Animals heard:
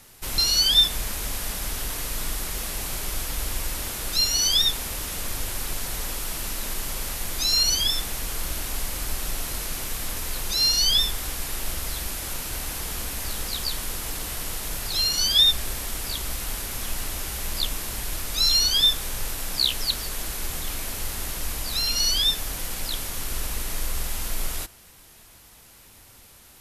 Eurasian Skylark, Hawaii Amakihi